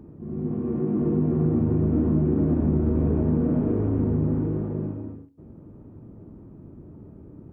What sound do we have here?
Pad from deep space. Sounds like a very dramatic drone.
Very large sound.
You can improve the "unnatural" release of this sample by using a reverb.
3 transpositions available.